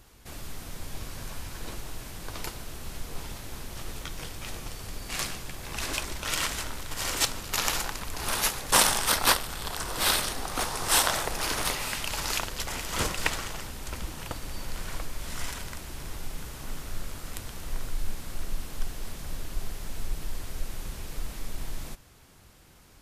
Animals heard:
Black-throated Green Warbler